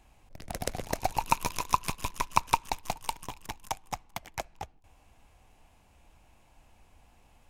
Bottle Vowels
Made by shaking a pill bottle and opening and closing the top to modulate the "hallow" sound.
bottle, hallow, plastic, shaker